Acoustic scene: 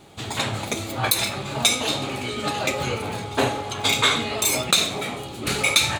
restaurant